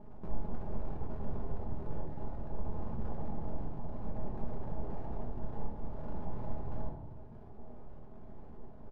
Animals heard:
Hauxwell's Thrush, unidentified bird